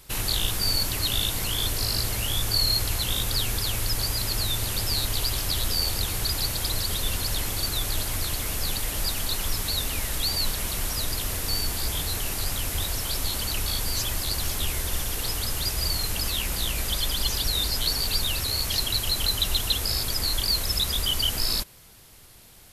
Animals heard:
Eurasian Skylark